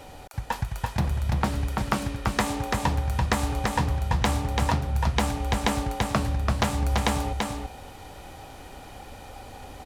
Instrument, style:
drum kit, punk